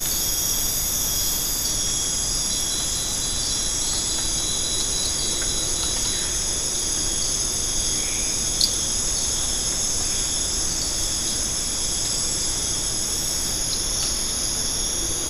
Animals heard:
Buff-throated Woodcreeper